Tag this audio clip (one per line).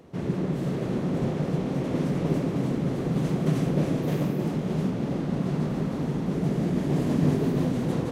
iron
bridge
machinery
vibrations
railway
electric-train
railroad
momentum
pass
weight
riding
freight
diesel
rail
wheels
metal
locomotive
passing
rail-way
speed
engine
fast
vehicle
overpass
rail-road
heavy
clatter
train